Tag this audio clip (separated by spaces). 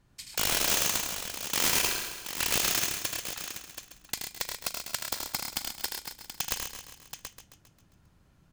clicks dial dial-turning plastic squeeky-knob toy winding